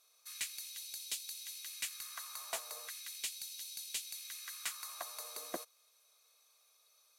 kuzman909 pss 190 rocknroll beat through sh 101 filter rwrk
i just speed up the beat, edited, filtered, compressed and gentle-distorted, it can be an useful hihat guideline for a drum and bass track. (strange: if i tag "d&b", the '&' is missed, it show 'd' and 'b' as individual tags)
hipass, drum, cutoff, dj, loop, guideline, filter, backline, breakbeat, tweak, hihat, break, upbeat, dnb, beat, club, remix, electro, soundesign, processing, hh, producer, drumloop